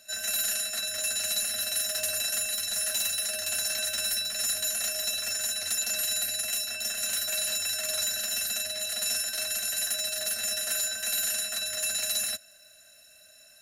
A stereo recording of a fire alarm cut to loop. Rode NT-4 > FEL battery pre-amp > Zoom H2 line in.
bell, ding, fire-alarm, loop, ring, stereo, xy